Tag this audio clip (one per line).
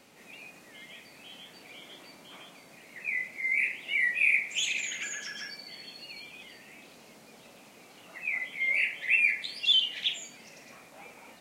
ambiance
field-recording
Spain
extremadura
cowbells
nature
spring
cattle